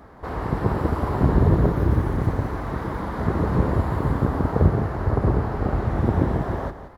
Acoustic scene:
street